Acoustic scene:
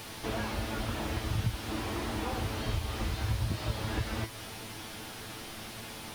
park